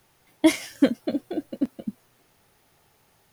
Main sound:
laughter